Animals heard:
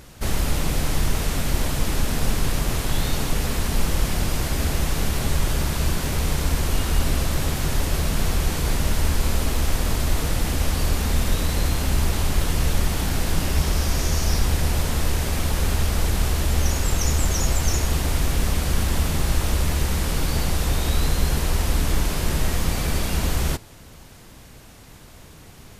Black-and-white Warbler, Black-throated Green Warbler, Eastern Wood pewee, Hermit Thrush, Northern Parula